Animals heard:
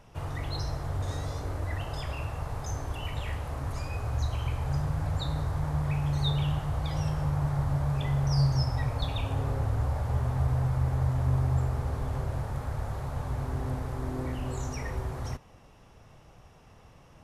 Gray Catbird